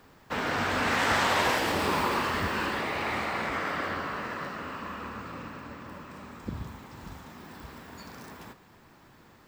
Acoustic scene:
street